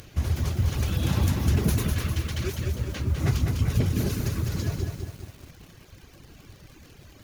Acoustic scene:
bus